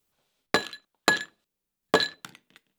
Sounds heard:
glass